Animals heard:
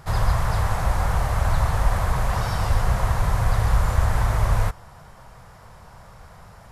American Goldfinch